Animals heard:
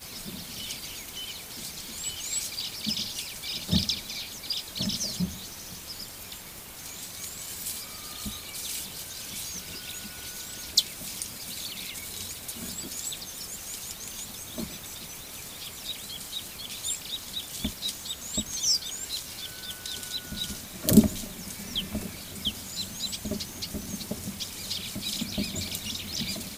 Crested Francolin, Red-billed Firefinch, Scarlet-chested Sunbird, White-browed Sparrow-Weaver